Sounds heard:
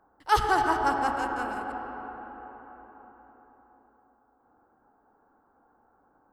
laughter, human voice